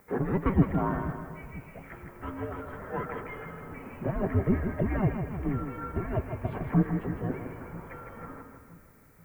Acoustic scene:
car